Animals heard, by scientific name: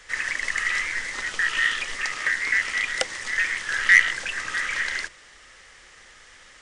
Boana bischoffi, Scinax perereca, Sphaenorhynchus surdus